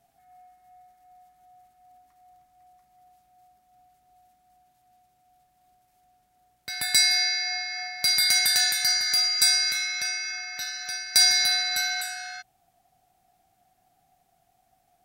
Various rings of an old small, round bell. Includes resonance, natural end. Close.